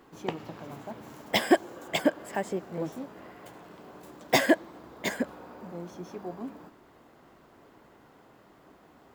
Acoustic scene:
subway station